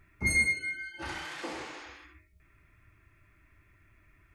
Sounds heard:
squeak